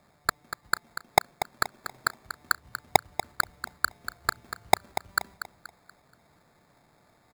Metronome concentration challenge for for drummers
135 bpm metronome concentration challenge for drumming practice. Can you play drum rudiments locked to the click while a backing track of music comes in and out to distract you? It's a tough one for the brain - good luck!
metronome, exercise, time, concentration, drummer, timing, drums, percussion, practice